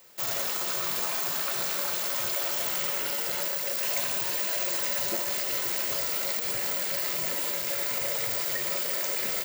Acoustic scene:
restroom